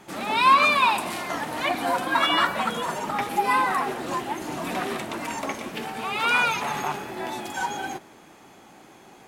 PLAYGROUND GANDIA SPAIN BEHIND GAMES
Recording a small playground with children and their parents in an autumn afternoon in Gandia Spain
Play, Children, Park, Parents, Playing, Spain, Playground, Gandia